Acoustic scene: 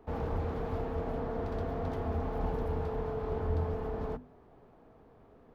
bus